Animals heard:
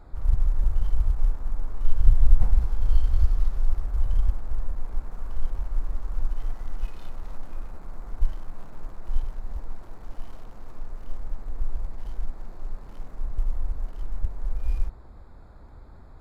Hermit Thrush, Northern Parula, Ovenbird, Red-winged Blackbird, Yellow-rumped Warbler